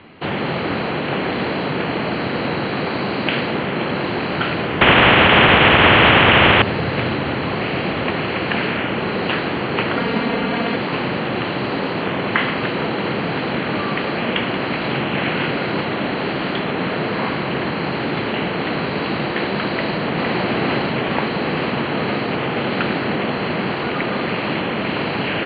Amazon Jungle - Day
Daytime ambient rainforest recording, Reserva Nacional Tambopata, Amazon Basin, Peru
Tambopata, cicada, national-park, Reserva, River, insect, Posada-Amazonas, field-recording, Nacional, Amazon, nature-sounds, South-America, birds, tropical, bugs, forest, trees, rainforest, Andes, nature, Peru, crickets, bird-call, jungle, bird, ambient, day, insects